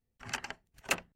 A door unlock sound from our shed. It was recorded on my Walkman Mp3 Player/Recorder and digitally enhanced.